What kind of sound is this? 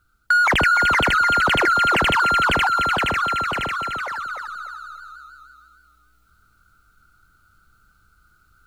sample of a REAL syn drum-unedited-recorded direct thru Balari tube pre into MOTU/Digi Performer setup.